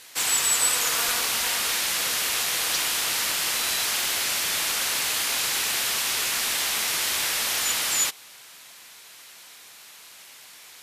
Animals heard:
Golden-crowned Kinglet